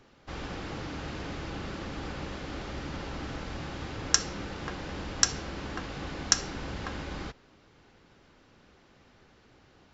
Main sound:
valve